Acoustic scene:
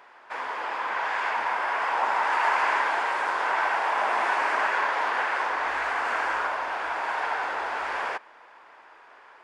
street